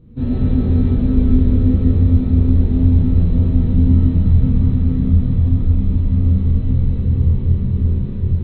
Scary WIndows XP shutdown
electronics, welcome-sound, Windows